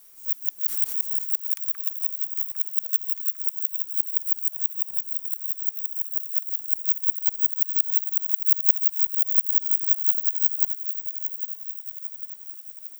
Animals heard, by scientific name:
Metrioptera saussuriana